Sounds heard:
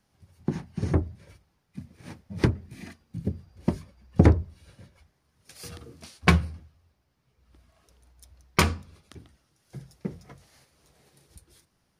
wardrobe drawer open close